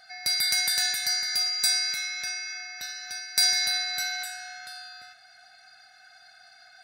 Various rings of an old small, round bell. Includes resonance, natural end. Close.